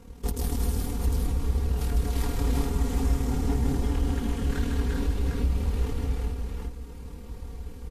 20060518.ground.nesting.bee
buzzing of a solitary bee near her nest (a burrow in the sand), with some birds in background. Don't let the sound fool you, the insect is less than 10 mm long! Sennheiser K6-ME62 iRiver H120 / zumbido de una abeja solitaria en los alrededores de su nido, algunos pajaros al fondo
flickr, nature, bee, insects, field-recording, spring